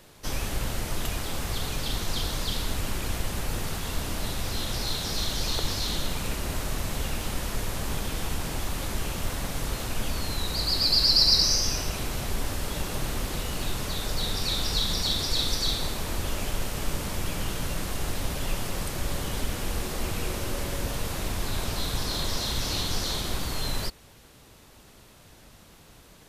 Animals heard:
Black-throated Blue Warbler, Ovenbird, Red-eyed Vireo